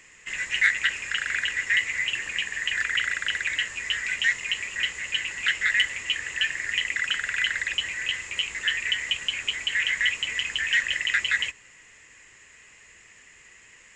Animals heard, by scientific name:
Boana bischoffi, Sphaenorhynchus surdus